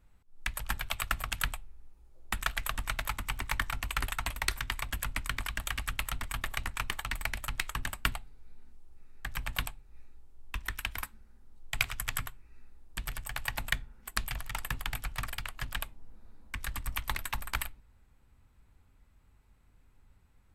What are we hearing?
Typing on Apple pro keyboard